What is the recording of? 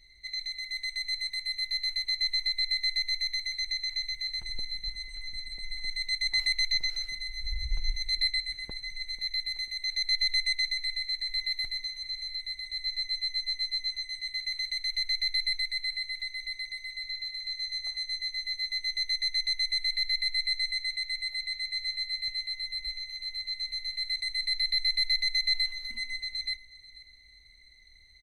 Sound taken from an old alarm clock.